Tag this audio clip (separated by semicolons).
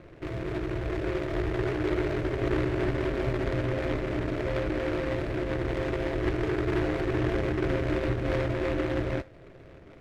Ambient; Drone; Soundscape; Space